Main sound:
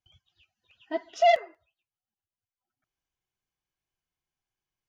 sneeze